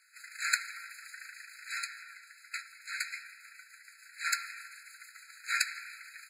construction nail pile 2
Constriction of the building. Sound of nail pile.
Recorded at 2012-11-01.
building-construction, city, construction, growl, nail-pile, noise, pile, rumble, tractor